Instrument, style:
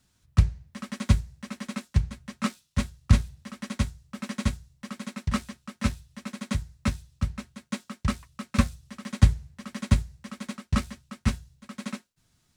drum kit, jazz